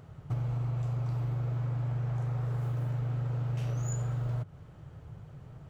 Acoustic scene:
elevator